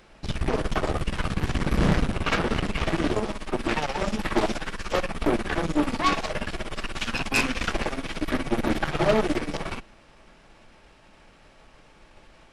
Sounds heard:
subway and metro and underground, rail transport, vehicle